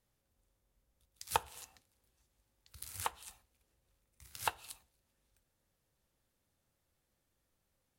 Sound of someone who is cutting vegetables (chicory). Sound recorded with a ZOOM H4N Pro.
Son de quelqu’un qui coupe des légumes (endive). Son enregistré avec un ZOOM H4N Pro.